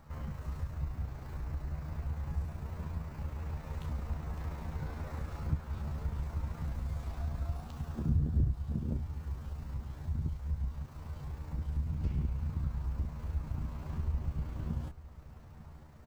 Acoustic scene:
residential area